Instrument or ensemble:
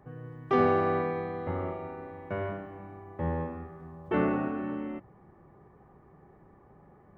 solo piano